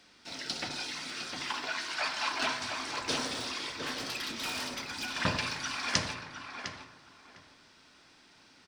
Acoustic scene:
kitchen